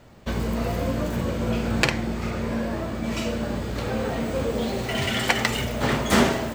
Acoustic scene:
restaurant